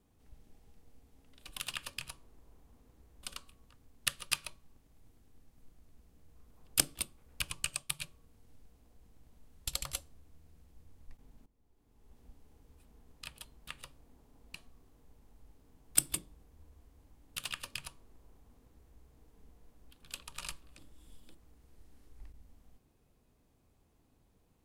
Mechanical keyboard clicking. Different keys (1)
Keycap Clicks 1 cherry mx clear switch
Mechanical keyboard clicking. Different keys
Cherry mx clear mechanical switches
The Cherry MX Clear switch is a medium stiff, tactile, non-clicky mechanical keyboard switch in the Cherry MX family.
The slider is not actually clear but colourless (in effect, translucent white). The word Clear is Cherry's own designation to distinguish it from the older Cherry MX White which is a clicky switch. Older types of the "white" also have translucent white sliders and are therefore visually indistinguishable from clears.
The Cherry MX Tactile Grey switch is used for space bars in keyboards with Cherry MX Clear switches. It has a similarly-shaped stem but a stiffer spring.
MX Clear is reported to have first appeared in 1989; however, it was included in a March 1988 numbering system datasheet for MX switches so it is assumed to have been in production in 1988 or earlier.
cherry, clear, clicking, clicks, key, keyboard, keycaps, mechanical, mx, switches